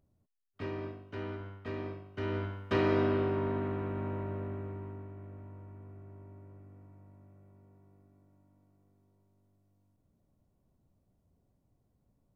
Piano Jazz Chords
music, jazz, piano